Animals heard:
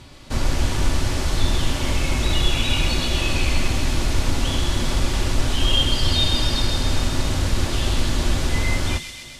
American Robin, Blue-headed Vireo, Hermit Thrush